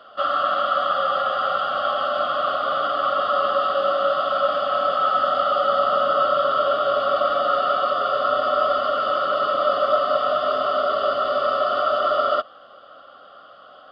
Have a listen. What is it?
Creepy atmosphere that builds both suspense and drama.
Another great sound to pair with would be this awesome creation by brian1967